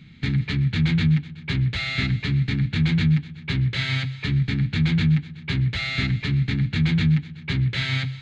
Short loopable crunchy guitar riff with added screechy bit. created in Samplitude, alas I have no real guitar!